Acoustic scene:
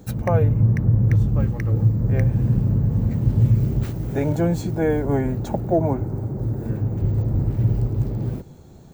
car